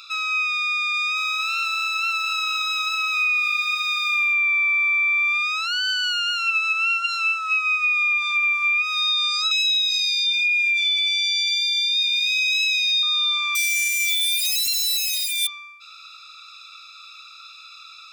High Pitched Mandrake
My version of the mandrake creature featured in the Harry Potter films.
fx, harry-potter, high-pitch, mandrake-scream